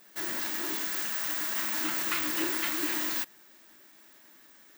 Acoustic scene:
restroom